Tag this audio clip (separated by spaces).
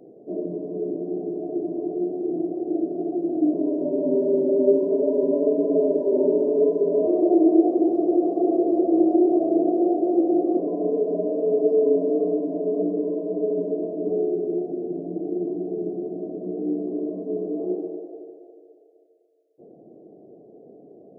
night pad ghost